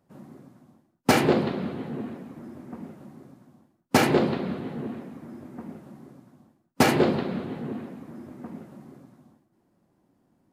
21 Gun Salute
1 Minute sample loop of a table slam (putting a cup on a steel table next to an iPod 5 microphone) and fireworks explosion field recording, Easter Saturday, Neutral Bay, Sydney, Australia.
1-Minute, 21, 21-Gun, 21-Gun-Salute, Australia, Cannon-Fire, Fire, Firework, Gun, Gunshot, Minute, Ringtone, Salute, Sydney